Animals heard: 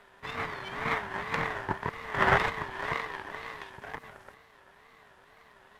Apapane